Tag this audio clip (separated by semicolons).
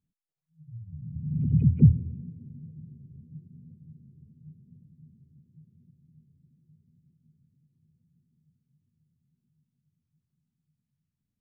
efect; foley; vaso